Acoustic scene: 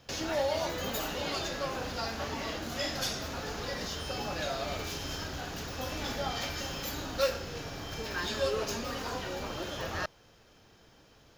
crowded indoor